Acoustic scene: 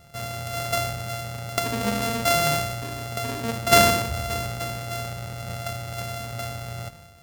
restaurant